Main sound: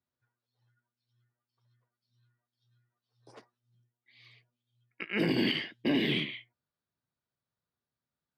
throat clearing